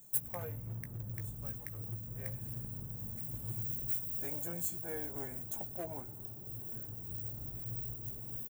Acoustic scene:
car